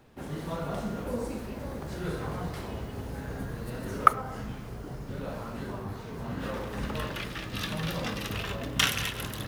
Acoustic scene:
cafe